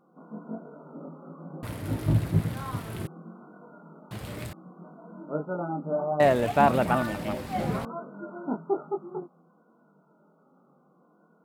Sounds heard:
thunder, rain, water, thunderstorm